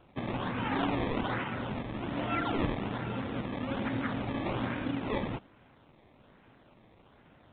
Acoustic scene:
park